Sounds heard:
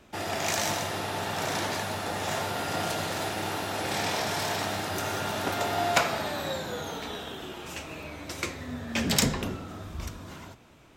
door open close, footsteps, vacuum cleaner